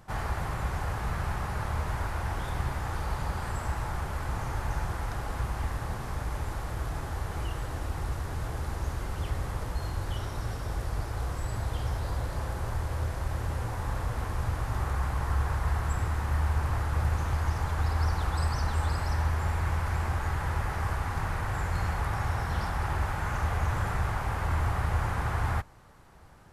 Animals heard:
Common Yellowthroat, Eastern Towhee, unidentified bird